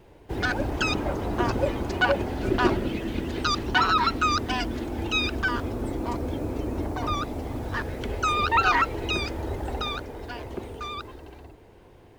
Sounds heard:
fowl, livestock and farm animals and working animals, animal